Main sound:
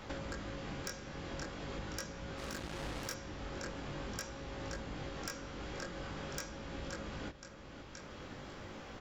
valve